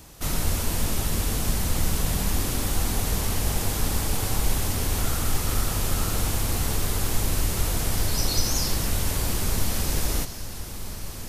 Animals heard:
American Crow, Magnolia Warbler